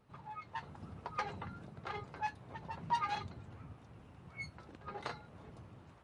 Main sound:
wind